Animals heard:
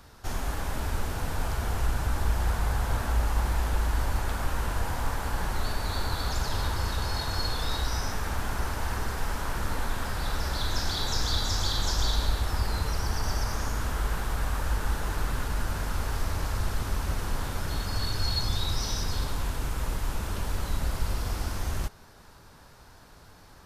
Black-throated Blue Warbler, Black-throated Green Warbler, Hooded Warbler, Ovenbird